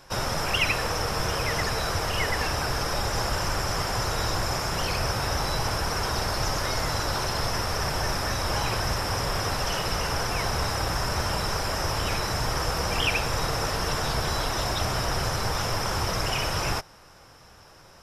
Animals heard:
Sombre Greenbul